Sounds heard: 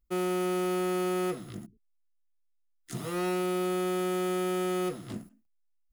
telephone, alarm